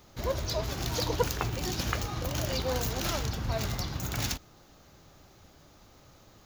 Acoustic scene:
park